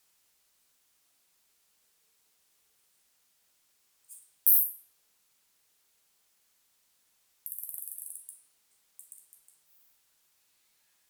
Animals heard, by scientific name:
Isophya modesta